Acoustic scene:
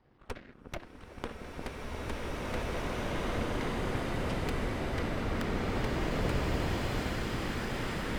residential area